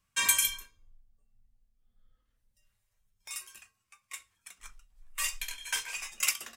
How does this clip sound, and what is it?
Röhren fallen
Couple of pipes fall on the ground and get picked up again.
fall, fallen, hren, l, metal, metall, pipes, r, rohre